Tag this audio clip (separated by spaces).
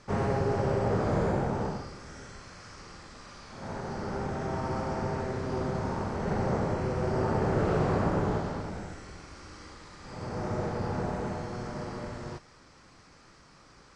scrape bike rubber-scratch reaper processed-sound tire abelton s-layer spinning SD702